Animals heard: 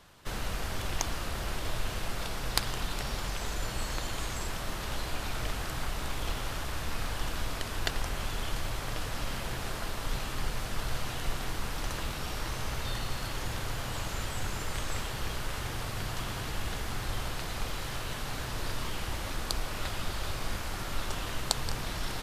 Black-throated Green Warbler, Blackburnian Warbler